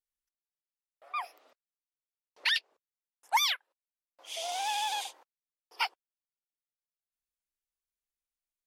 Some random sounds I recorded when I got bored. I was randomly speeding up videos which I did in Windows Movie Maker and recorded bits in my recorder that I find kinda cute or funny.